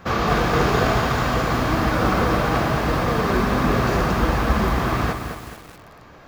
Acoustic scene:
residential area